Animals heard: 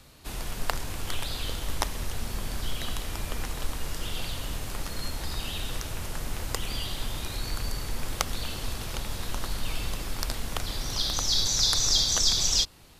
Black-capped Chickadee, Eastern Wood pewee, Ovenbird, Red-eyed Vireo